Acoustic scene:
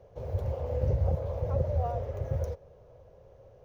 street